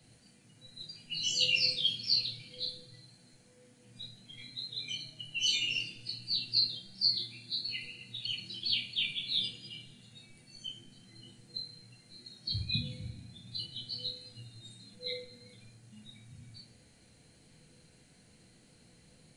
Birds in Lincoln Nebraska at 6 am on 4 23 2016
The sounds of birds at 6 a.m. on a spring morning in Lincoln, Nebraska, USA